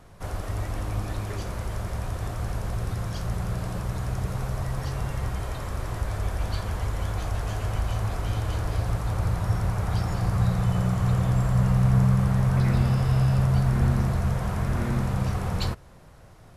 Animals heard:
Red-winged Blackbird, Song Sparrow